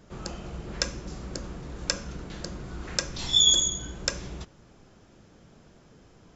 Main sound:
valve